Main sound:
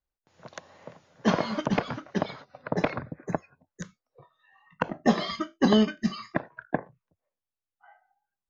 cough